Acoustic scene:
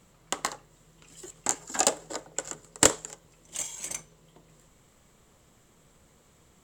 kitchen